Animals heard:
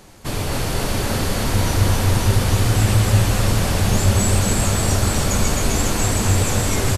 Andean Emerald